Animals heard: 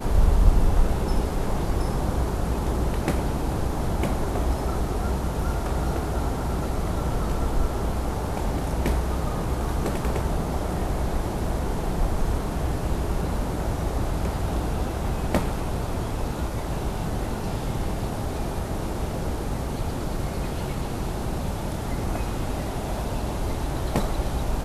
Canada Goose, Red-winged Blackbird